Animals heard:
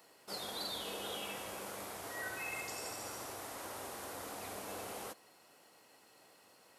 Veery, Wood Thrush